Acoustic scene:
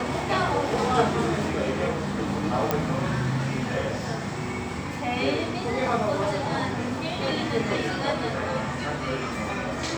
cafe